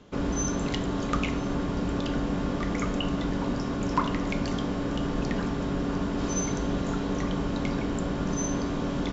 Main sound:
pump